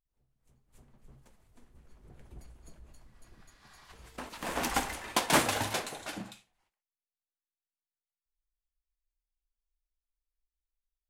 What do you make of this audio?
Short earthquake with crash
earth-quake, earthquake, glass, jordb, quake, rumble, shake, vning, window